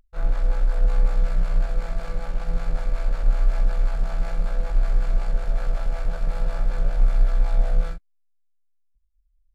Corentin ANDRÉ SpacePodThrusters OLD
This is an old version, non loopable and was, until now, not licensed properly.
You can find the loopable version under the same name : SpacePodThrusters
Sound designed for a small spaceship in a cartoon.
All processed via VSTi.s and FXs.
Made on 11/05/2018 in Reaper 5.
Have fun !
drive, engine, future, futuristic, fx, machine, motor, sci-fi, scifi, space, spaceship, thrusters, vehicle